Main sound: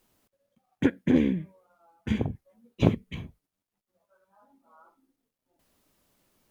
throat clearing